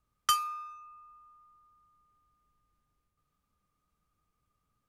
Sample pack of an Indonesian toy gamelan metallophone recorded with Zoom H1.
metallic, metal, hit, metallophone, percussion, percussive, gamelan